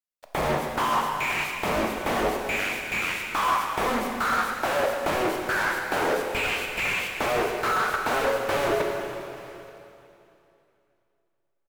Kick 65 - 128. These 64 kicks are created with the help of the granulizer in FL Studio, automation of several parameters and randomized filter cutoff. The result was processed with the FL Blood distortion. Note that these kicks only comes from ONE sample. The automation does the rest. I uploaded them in bundles to minimize the stress for me to write down a good description.
bassdrum, crazy, distortion, filter, hardcore, hardstyle, mad, raw, resonance, timestretch